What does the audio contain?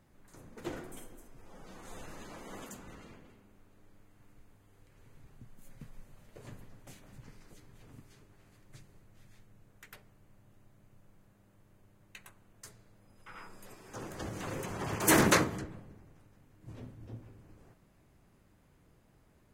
hotel jugoslavia lift belgrad sebia
converted it to l/r
lift, doors, close-up, uplift, elevator, closing, metallic, opening